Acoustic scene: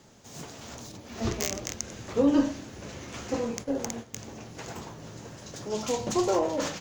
elevator